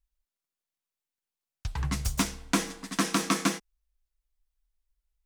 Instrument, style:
drum kit, funk